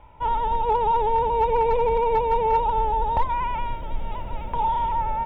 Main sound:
mosquito